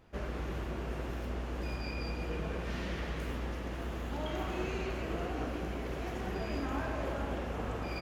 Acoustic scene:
subway station